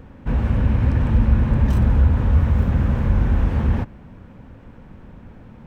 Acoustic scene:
car